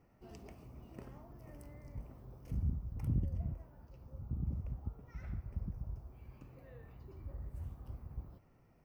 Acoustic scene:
residential area